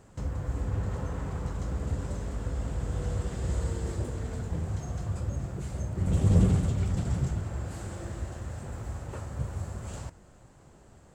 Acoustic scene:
bus